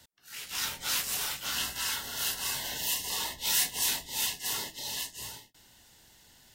made with jewelry on a table
scratch, itchy, slide